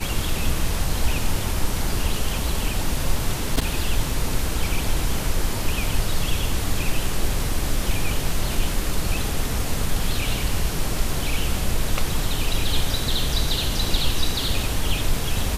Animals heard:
Ovenbird, Red-eyed Vireo